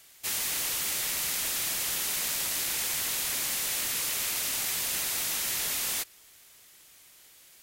No Signal (Original Interference)
Static, Sound Effect
analogic, antigua, conexion, connection, digital, electric, electronic, glitch, no, noise, old, radio, signal, static, television, tv, vhs